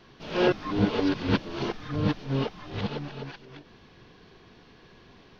This sound is based on a guitar record. I exported one small part of the record, I inverted it and added a "wahwah" effect on it. To finish, I changed the volume with the "amplification" effect and I slowed down the sound.
guitar, e, invers